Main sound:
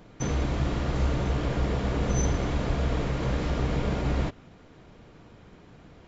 fan